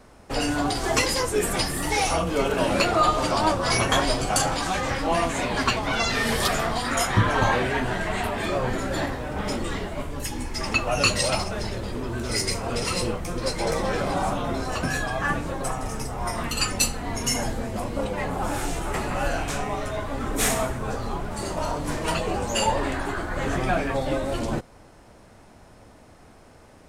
Mono recording of the ambiance of a crowded chinese restaurant. Sound of waiter packing ceramic plates, cups and chopsticks can be heard. Recorded on an iPod Touch 2nd generation using Retro Recorder with a capsule mic.